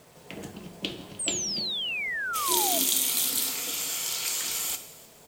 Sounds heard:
running water